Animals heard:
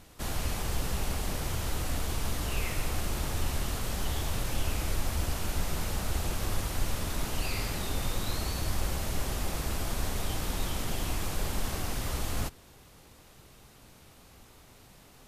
Eastern Wood pewee, Veery